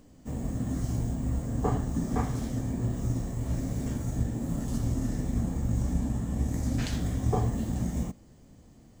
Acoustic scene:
elevator